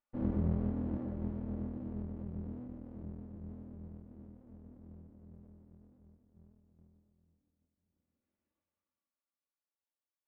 PORTAL LOG IN
warm wooshy login type sound
computer, enter, entrance, login, mnemonic, open, portal, swoosh, warm, warp, whoosh, woosh